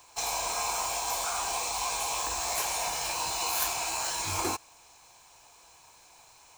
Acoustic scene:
restroom